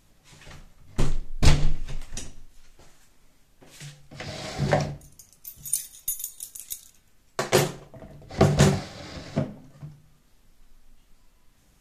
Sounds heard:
door open close, footsteps, keychain, wardrobe drawer open close